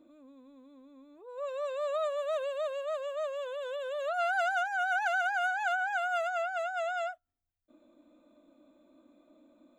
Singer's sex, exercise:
female, long tones